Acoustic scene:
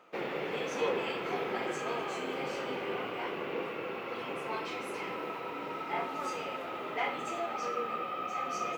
subway